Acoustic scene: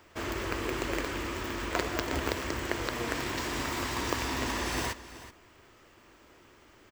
street